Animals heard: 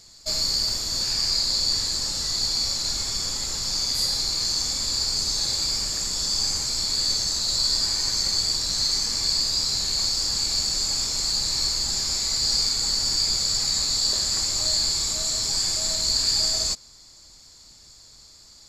Amazonian Pygmy-Owl, Tawny-bellied Screech-Owl